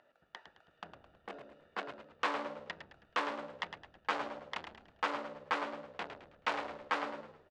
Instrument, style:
drum kit, punk